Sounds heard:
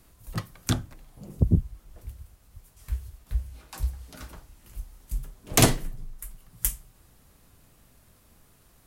door open close, footsteps